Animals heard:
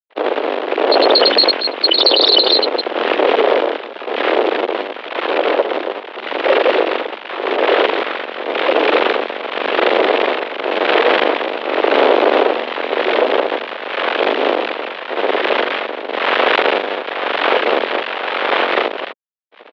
Hawaii Amakihi